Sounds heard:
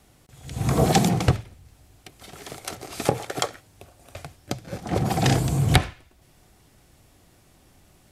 drawer open or close, domestic sounds and home sounds